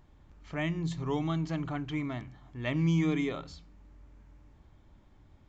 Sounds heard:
speech, human voice